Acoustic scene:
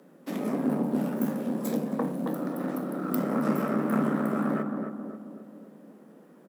elevator